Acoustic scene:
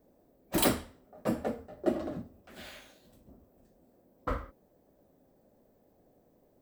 kitchen